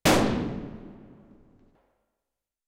I made this sound by layering a bunch of different balloon popping sounds.